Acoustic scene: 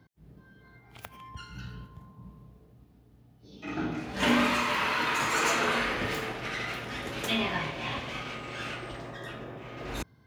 elevator